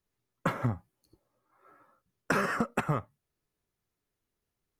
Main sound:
cough